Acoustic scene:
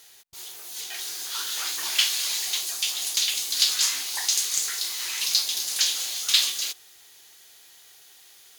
restroom